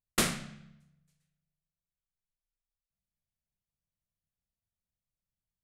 ir,balloon burst,hotel shower,glassy resonance,stereo,em172
Impulse response file for use in convolution reverbs.
I recommend Convology XT by Impulse Records, free and easy to use.
Recorded in a glass box of a hotel shower. And we all know glassy resonant shower reverb is the best.
Recorded with Primo EM172 omnis plugged into a Sony D100.
Self-reminder to bring more balloons next time.